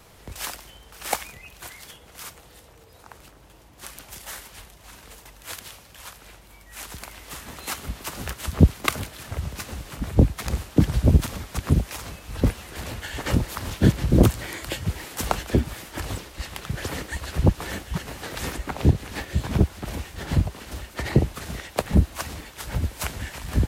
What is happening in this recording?
A sound file recorded on my iPhone 11 simulating walking through woods, hearing something that makes you start running until you suddendly falls... then silence...